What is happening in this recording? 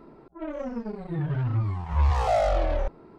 Rise and fall harmor
a riser/faller created in harmor in FL studio.
harmor, heavy, Electronic, Fall